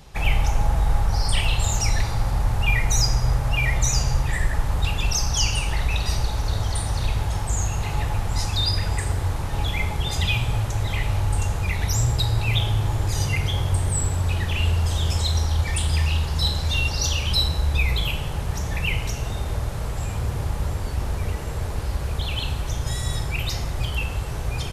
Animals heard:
Gray Catbird, Ovenbird